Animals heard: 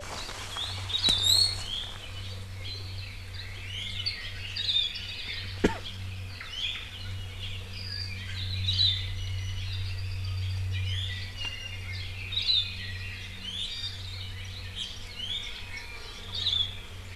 Apapane, Hawaii Akepa, Iiwi